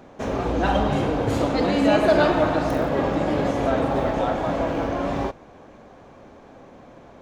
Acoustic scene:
crowded indoor